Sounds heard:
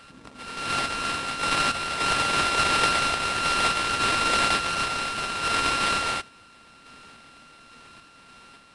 running water